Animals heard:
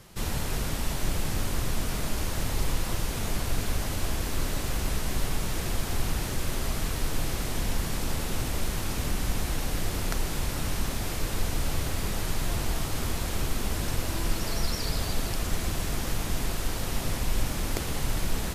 Yellow-rumped Warbler